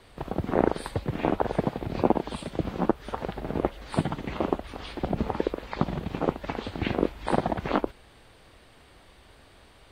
Walking in snow x
Walking in snow. Germany / Kiel / Winter 2022
field-recording, foot, footsteps, snow, walk, walking, winter